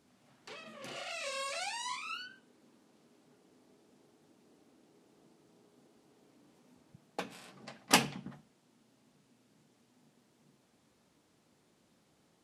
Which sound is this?
creaking door 4
Open and close a squeaky wooden door
wooden, door, wooden-door-closing, creaky